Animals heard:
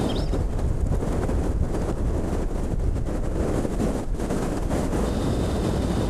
Hawaii Amakihi